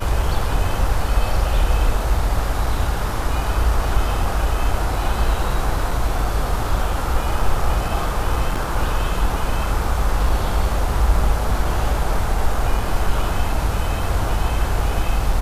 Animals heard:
Red-breasted Nuthatch